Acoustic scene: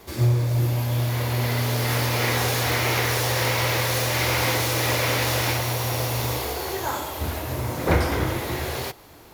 restroom